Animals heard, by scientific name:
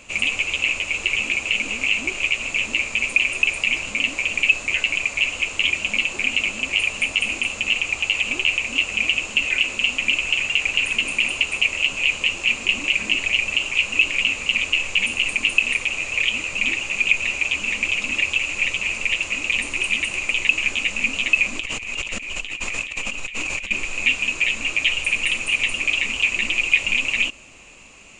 Leptodactylus latrans, Sphaenorhynchus surdus